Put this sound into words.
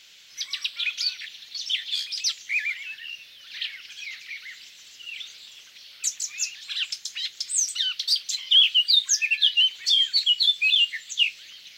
Blackcap singing amazingly, other birds in background, just a couple minutes. I recorded several hours of this which I can upload if you really like, that would give me be the perfect excuse to get on top of the uploaders :-)